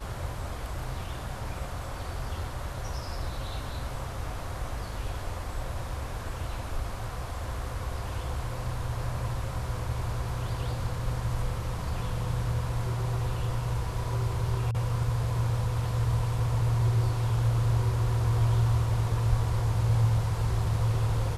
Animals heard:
Black-capped Chickadee, Red-eyed Vireo